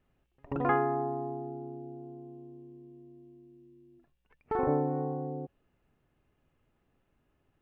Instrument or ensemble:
electric guitar